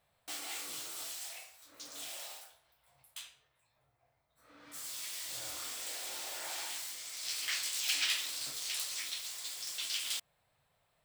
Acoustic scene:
restroom